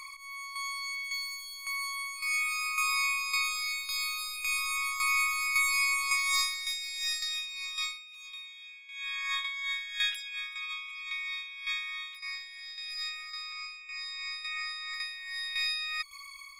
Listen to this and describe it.
FX Athenas Waveform
A synthesized waveform, used as a weapon by a supervillain on Mission: Rejected.